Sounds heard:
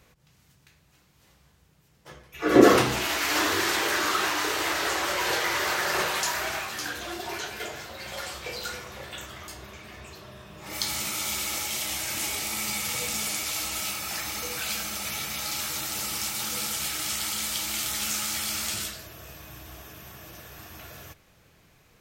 running water, toilet flushing